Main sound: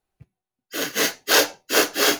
sniff